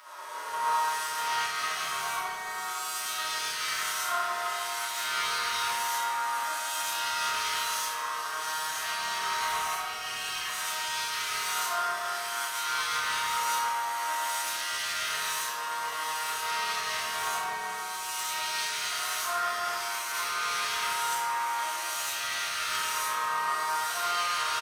A beat with drum and bass
Check it out!